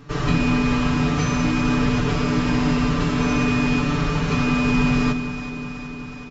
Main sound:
slide rail